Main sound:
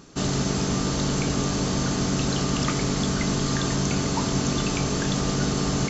pump